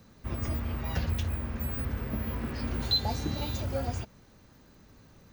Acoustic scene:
bus